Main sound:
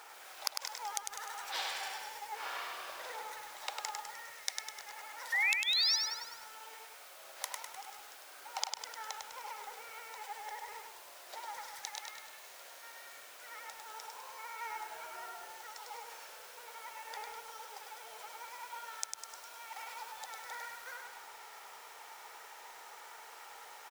mosquito